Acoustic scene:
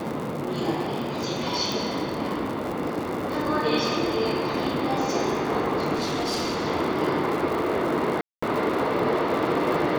subway station